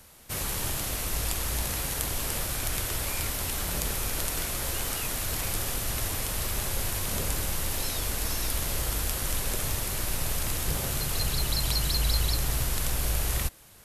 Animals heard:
Hawaii Amakihi, Red-billed Leiothrix